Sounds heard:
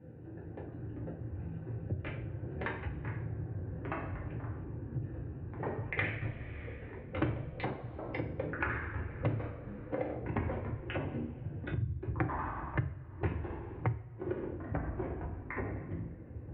footsteps, window open close